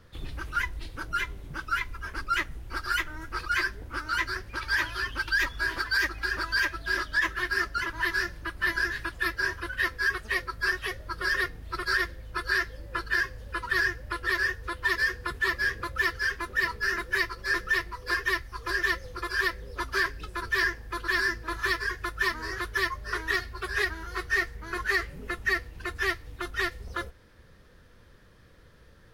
Birds in a zoo
A group of helmeted guineafowls calling loudly in a zoo. Recorded with an Olympus LS-14.
field-recording, animals